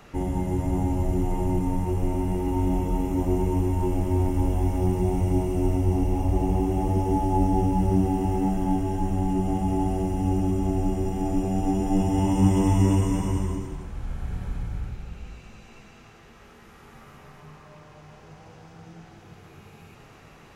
Ghost Activity 2
Ghostly moans.
Hunting trolls since 2016!
BTC: 36C8sWgTMU9x1HA4kFxYouK4uST7C2seBB
BAT: 0x45FC0Bb9Ca1a2DA39b127745924B961E831de2b1
LBC: bZ82217mTcDtXZm7SF7QsnSVWG9L87vo23
creepy, ghost, halloween, haunted, phantom, scary, spectre, spooky